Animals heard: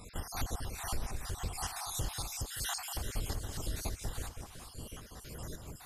Eastern Phoebe